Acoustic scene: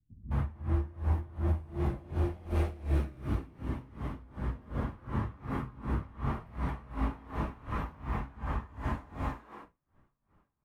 street